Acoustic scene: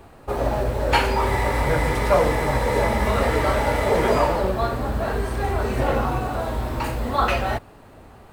cafe